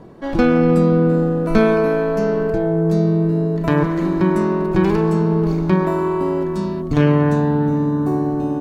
Instrumental composition, rythm and solo guitar. Slow and melodical guitar sound.
Playd by surplus